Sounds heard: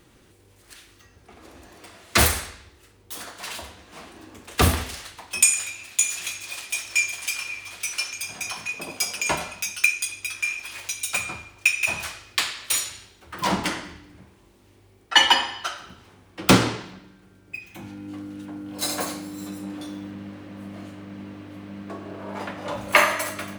cutlery dishes, microwave, wardrobe drawer open close